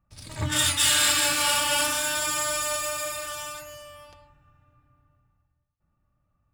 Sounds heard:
screech